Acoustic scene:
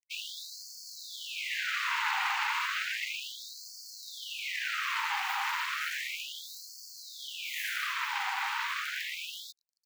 street